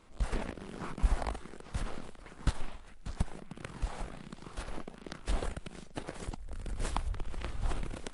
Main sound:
footsteps